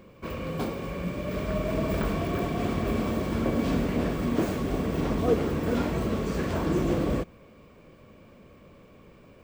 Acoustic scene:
subway station